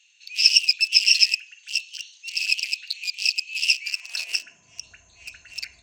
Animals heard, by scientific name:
Dendropsophus minutus, Dendropsophus nanus, Leptodactylus podicipinus